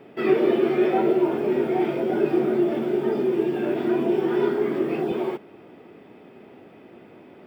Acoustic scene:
park